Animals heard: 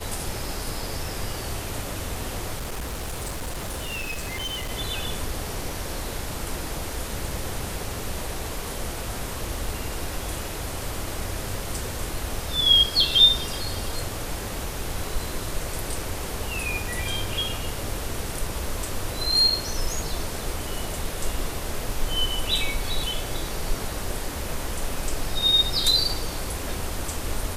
Hermit Thrush, Orange-crowned Warbler